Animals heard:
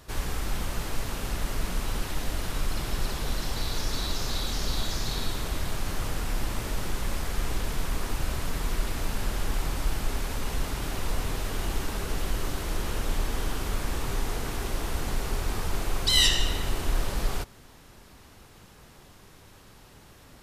Blue Jay, Ovenbird